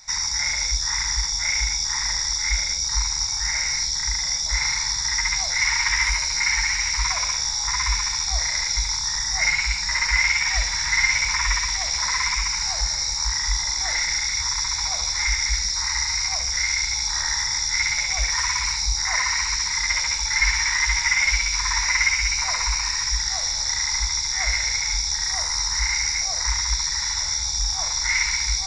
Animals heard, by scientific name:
Boana albopunctata, Physalaemus cuvieri